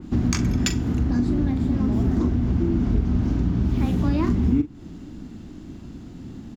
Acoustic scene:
restaurant